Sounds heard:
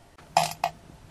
fart